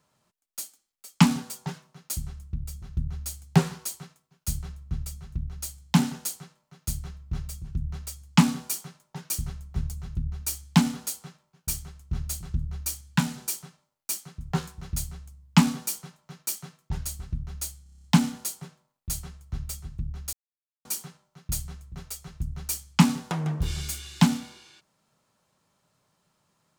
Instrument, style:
drum kit, hiphop